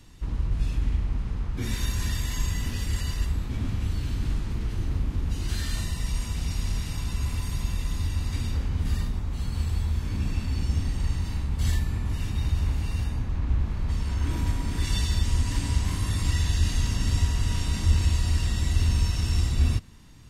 2013-08-30 forward reverse train 01
At the end of a train yard, a locomotive pulls up directly in front of my location and stops for a while. Then it pulls forward with a bunch of cars attached. Then it reverses back into the yard eventually.
Recorded with a stereo pair of Sennheiser MKH 8020 mics into a modified Marantz PMD661.
bang, city, engine, field-recording, geotagged, locomotive, loud, metal, metallic, motor, noisy, oregon, portland, rail, railroad, scrape, squeak, train, transportation, urban